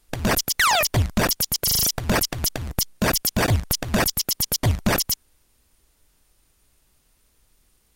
An agressive lo-fi beat constructed out of nothing else than the LSDJ wavetable channel.
drum, electronic, gameboy, loop, lsdj, nintendo, wavetable